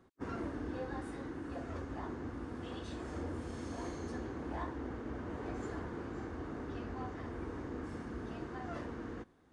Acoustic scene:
subway